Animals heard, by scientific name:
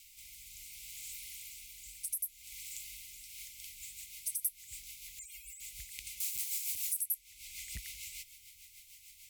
Pholidoptera fallax